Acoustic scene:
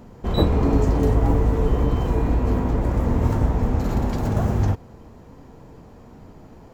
bus